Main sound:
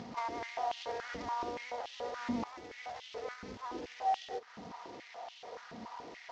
mosquito